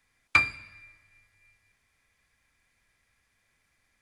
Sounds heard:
piano, keyboard (musical), musical instrument, music